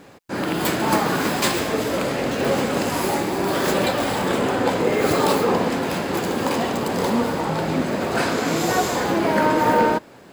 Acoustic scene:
crowded indoor